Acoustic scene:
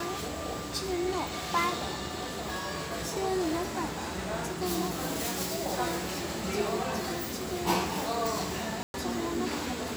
restaurant